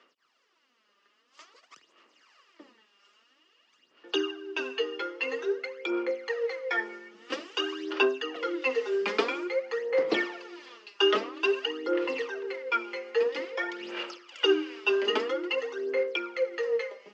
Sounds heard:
phone ringing, wardrobe drawer open close